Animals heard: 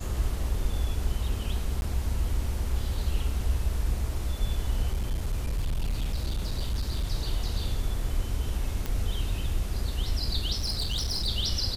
Black-capped Chickadee, Common Yellowthroat, Ovenbird, Red-eyed Vireo